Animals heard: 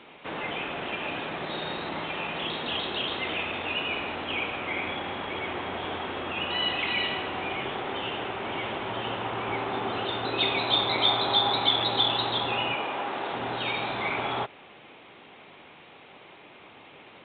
American Robin, Blue Jay, Eastern Wood pewee, Mourning Warbler, Ovenbird, Rose-breasted Grosbeak, White-throated Sparrow